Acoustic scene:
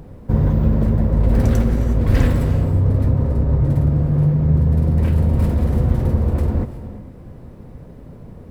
bus